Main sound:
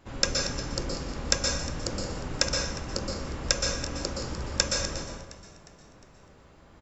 valve